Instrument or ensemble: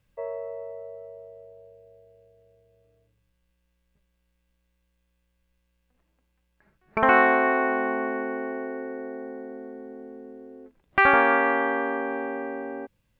electric guitar